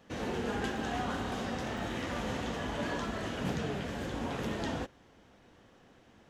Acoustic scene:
crowded indoor